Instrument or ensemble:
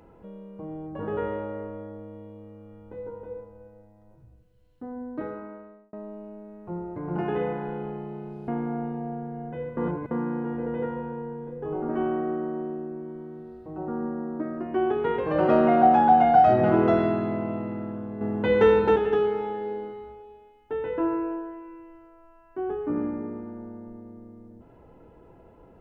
solo piano